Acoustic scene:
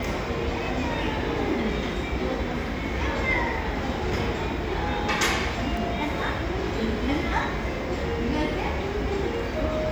cafe